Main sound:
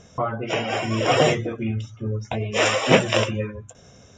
sniff